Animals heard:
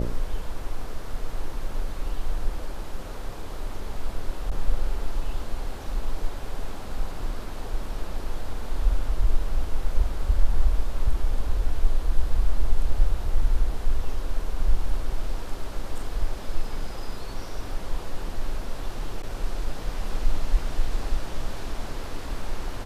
Black-throated Green Warbler